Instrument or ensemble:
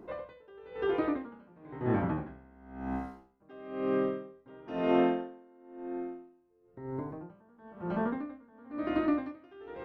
solo piano